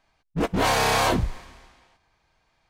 DnB&Dubstep 009
DnB & Dubstep Samples
dubstep, dnb, drumstep, drumandbass, bass